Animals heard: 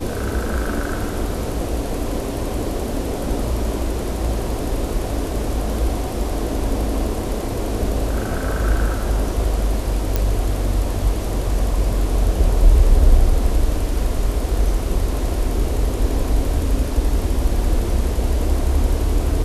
Downy Woodpecker